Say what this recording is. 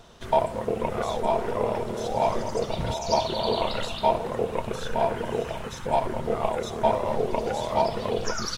Vocal Experiment & Bird Sounds #1
Two rather strange tracks featuring looped and modified vocals (mine) and bird sounds. All sounds recorded and processed by myself.
sounds, creepy, strange, experimental, drone, abstract, bird, ambient, effect, vocal, weird